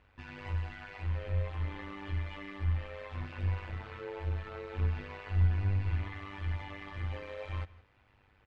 Kojiro Miura is one of my innovative characters .. He is a Rebel fighter hero who conducts many of training trips to look for the strongest to face him .. That is why he dedicated this musical track , which embodies his numerous and arduous trips in a darkest World.
Red Rebel